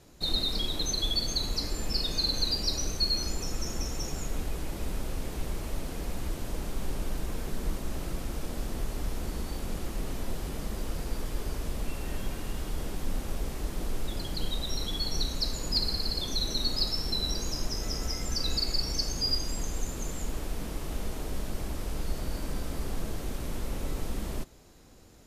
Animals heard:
Black-throated Green Warbler, Hermit Thrush, Northern Flicker, Winter Wren, Yellow-rumped Warbler